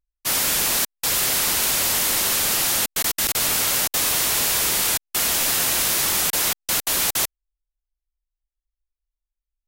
Generated white noise done in Audacity. Few muted sections simulate breakup.